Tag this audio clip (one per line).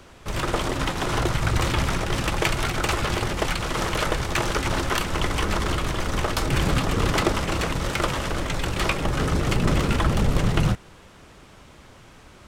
drops
hazy
raindrops
interior
velux
dark
raining